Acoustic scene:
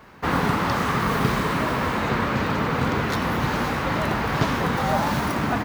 residential area